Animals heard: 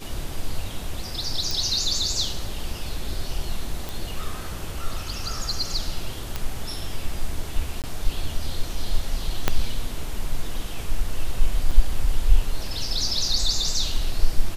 American Crow, Chestnut-sided Warbler, Hairy Woodpecker, Ovenbird, Red-eyed Vireo